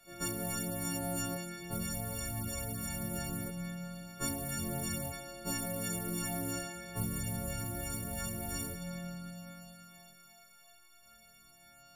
Dark step synth 01
Synth made in caustic 3 on android.